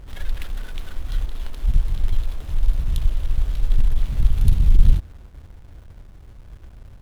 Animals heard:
Erckel's Francolin, Hawaii Amakihi